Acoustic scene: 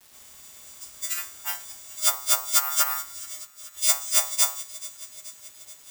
kitchen